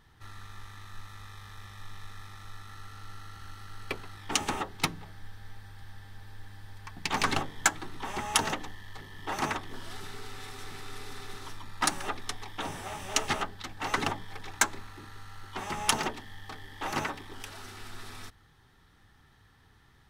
VHS player
Some sounds from a VHS recorder (only playing and rewinding, not recording). Because I also had to press buttons, I did not manage to keep the mic completely stationary. There might also be some background sounds, and of course you can hear the button presses.
data, player, rewind, vhs, video